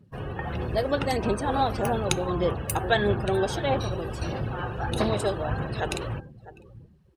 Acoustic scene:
restaurant